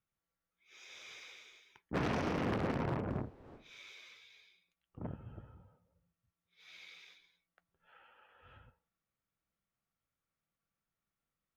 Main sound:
sigh